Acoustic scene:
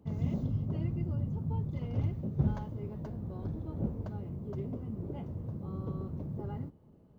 car